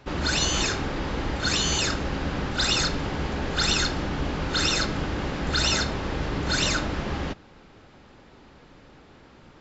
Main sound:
slide rail